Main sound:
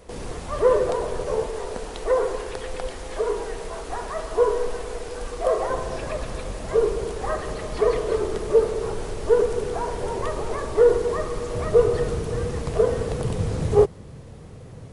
dog bark